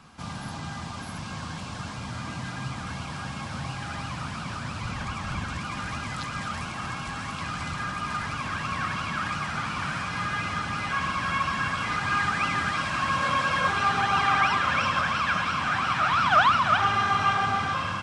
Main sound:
siren